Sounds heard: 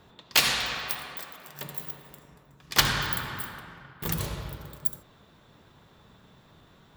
door open close, keyboard typing, keychain